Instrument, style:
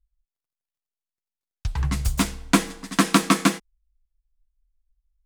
drum kit, funk